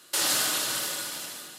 minigun Overheat
an overheat sound for a minigun or other type of weapon that uses a cooldown
cooldown, game, weapon, video, overheat, minigun